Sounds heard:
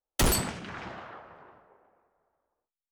gunshot and gunfire, explosion